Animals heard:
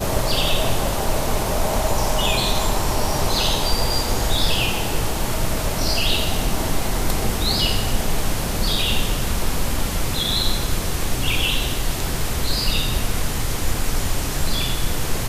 Black-throated Green Warbler, Blackburnian Warbler, Red-eyed Vireo